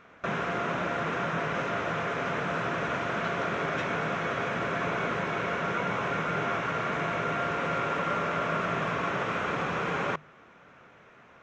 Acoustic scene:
subway